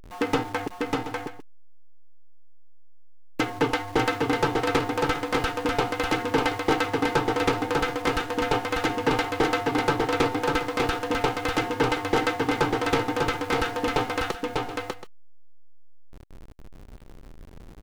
DHOL BEAT
Dhol Drum by Johnny Kalsi of The Dhol Foundation.
Enjoy!
Dhol, Drum